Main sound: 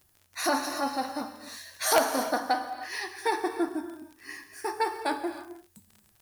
laughter